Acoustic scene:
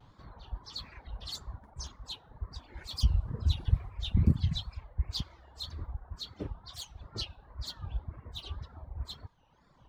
park